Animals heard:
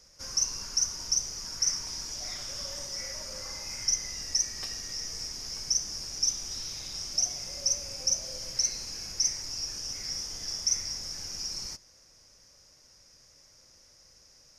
Black-capped Becard, Black-faced Antthrush, Dusky-capped Greenlet, Gray Antbird, Hauxwell's Thrush, Plumbeous Pigeon, Thrush-like Wren